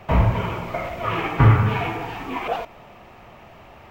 I recorded this either 10 or 20 years ago, probably, and have no idea
how the sound was made. Probably random noise in the house, and I found
this one interesting enough to keep. Have fun.